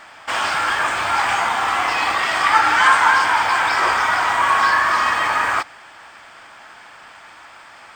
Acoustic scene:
residential area